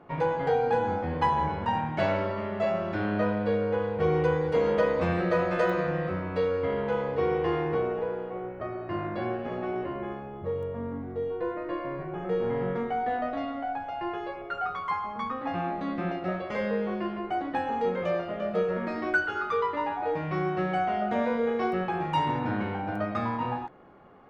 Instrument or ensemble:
solo piano